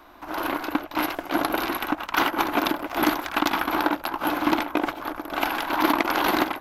Sifting Through Bolts
Sifting through a box of 2 inch bolts in a tool kit. The bolts were fairly thick and I was searching through just one box of them by hand and letting them fall back onto one another.
aip09, bolts, clink, clinking, hardware, metal, sift, sifting, tool, tool-box